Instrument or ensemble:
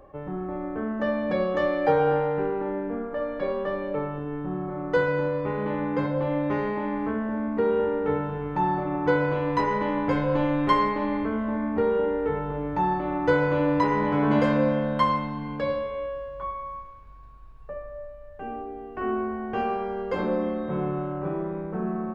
solo piano